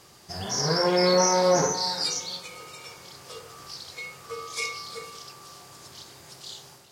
Single moo, with birds (Swallow) chirping and cowbell in background . Matched Stereo Pair (Clippy XLR, by FEL Communications Ltd) into Sound Devices Mixpre-3
mooing, farm, barn, cattle